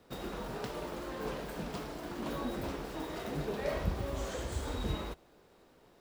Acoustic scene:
subway station